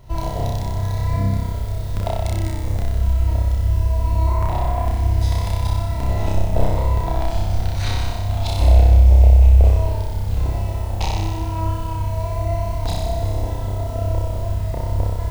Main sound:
mosquito